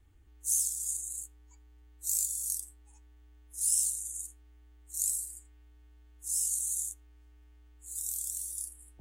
This is a recording of a servo motor sweeping. Make to use it on your projects!
sweep, motor, Servo